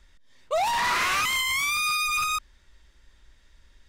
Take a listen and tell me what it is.
This is part of series of recorded material for LaFormela Fashion Show Intro, recorded by Zoom h6 a rode ntg3.